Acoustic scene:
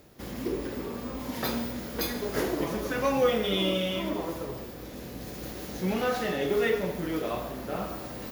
cafe